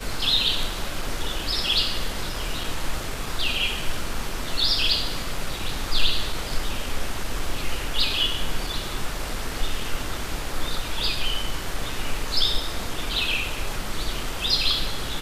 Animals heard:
Red-eyed Vireo